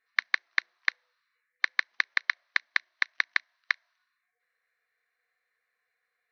Typing sounds on iphone
message, cell, iphone, text, sms, phone, mobile, typing, telephone